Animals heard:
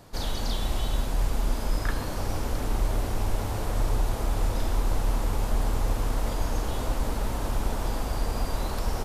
Black-capped Chickadee, Black-throated Green Warbler, Hairy Woodpecker, Ovenbird